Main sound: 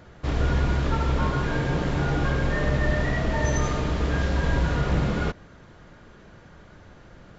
fan